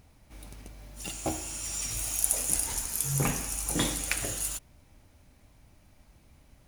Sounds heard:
footsteps, running water